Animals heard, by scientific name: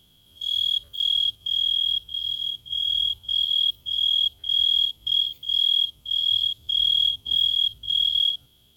Oecanthus pellucens